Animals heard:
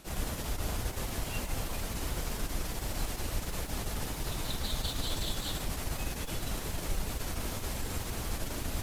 Golden-crowned Kinglet, Hermit Thrush, Ovenbird